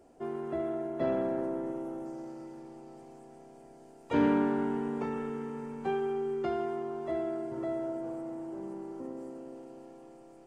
March Cloud #17
grand, melancholic, piano, film, cloud, ost, mellow, anime, tragedy, ableton, cinematic, keyboard, slow, soundtrack, movie, march, background, sad